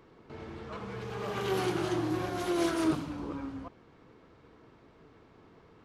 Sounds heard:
motorcycle, engine, motor vehicle (road), vehicle